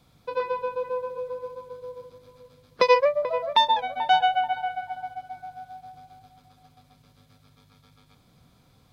tremolo guitar delay
A small lick guitar bit which was been modulated and loads of tremolo added.
Used a marshall vintage 8080 combo with a shure sm58 miking it